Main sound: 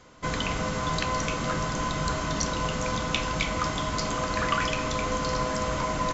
pump